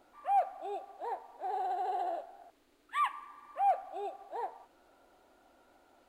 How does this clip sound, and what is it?
ghost voice reduced
human, bird, voice, slowed, reduced, decelerated, delayed